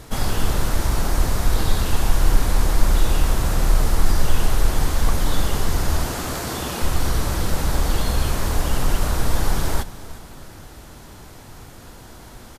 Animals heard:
Red-eyed Vireo